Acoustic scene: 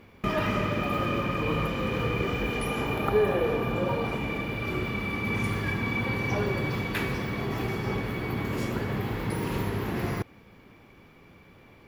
subway station